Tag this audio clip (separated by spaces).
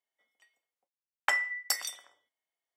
breaking dropping falling floor glass glasses ortf xy